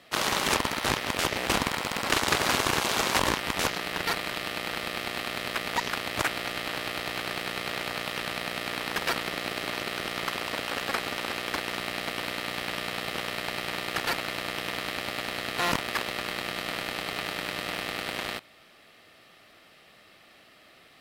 iPad startup and idle
recorded with induction coil
induction-coil, mic, emf